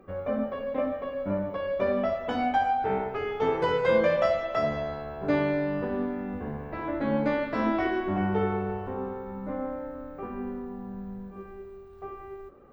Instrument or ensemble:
solo piano